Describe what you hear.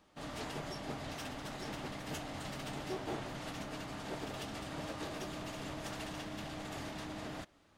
Recorded on an empty school bus with clanky disabled equipment nearby
ambience, truck